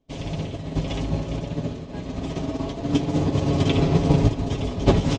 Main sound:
bus